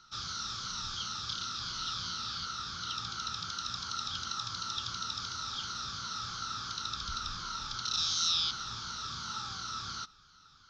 Cicadas24bit
A stereo recording of close, mid and far 17 year cicadas in the mid-atlantic US.
bugs, cicadas, locust